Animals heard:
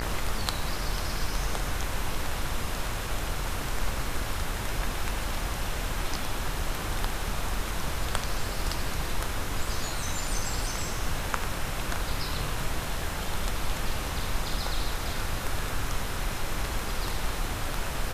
American Goldfinch, Black-throated Blue Warbler, Blackburnian Warbler, Ovenbird, Pine Warbler